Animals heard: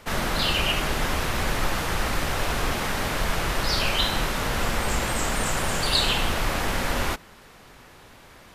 Blackburnian Warbler, Red-eyed Vireo